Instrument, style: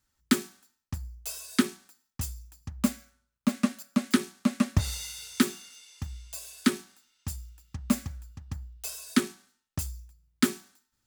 drum kit, funk